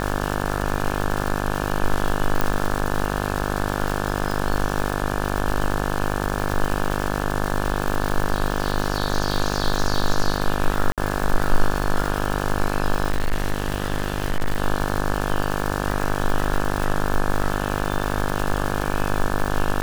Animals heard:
American Crow, Black-throated Green Warbler, Ovenbird, Red-eyed Vireo, Winter Wren